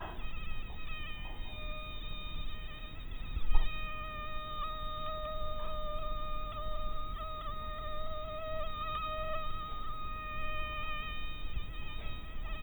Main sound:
mosquito